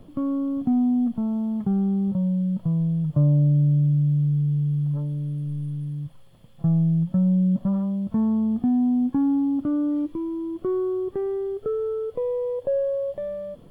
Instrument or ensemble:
electric guitar